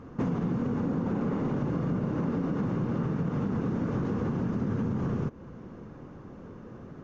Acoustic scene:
subway